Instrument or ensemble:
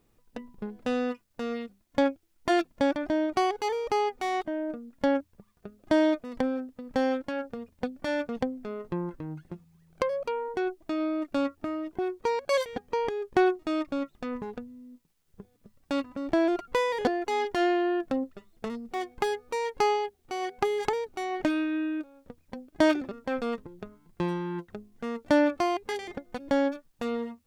acoustic guitar